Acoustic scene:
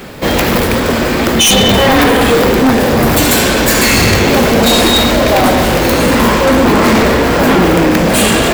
subway station